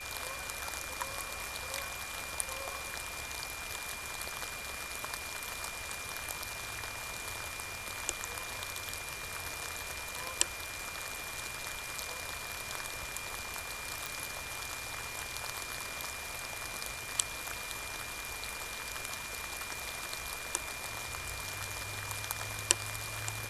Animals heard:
Canada Goose